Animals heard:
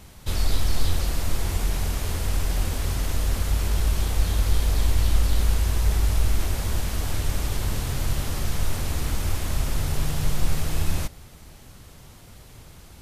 Ovenbird